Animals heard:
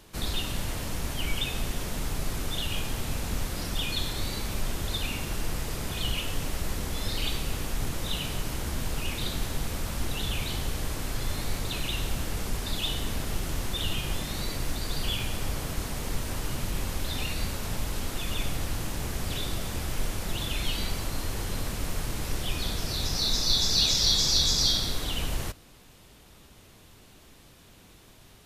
Hermit Thrush, Ovenbird, Red-eyed Vireo